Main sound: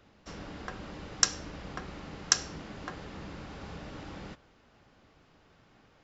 valve